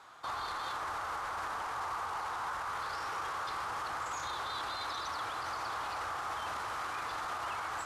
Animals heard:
Black-capped Chickadee